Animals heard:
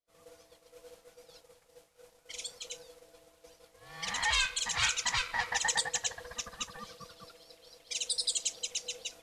Chinese Hwamei, Erckel's Francolin, Hawaii Amakihi, Warbling White-eye, Wild Turkey